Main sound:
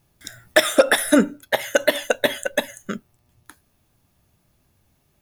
cough